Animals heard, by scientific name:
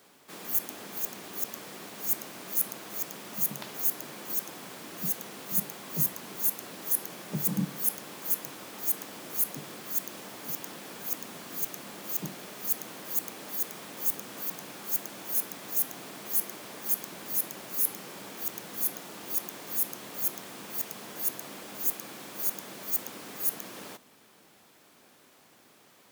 Hexacentrus unicolor